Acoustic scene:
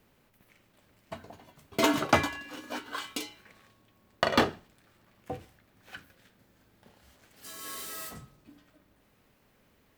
kitchen